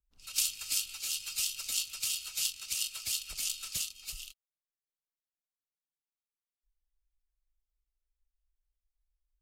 OWI Coffee bean shaking
shaking a large coffee jar
coffee, jar, shake, shaked, shaking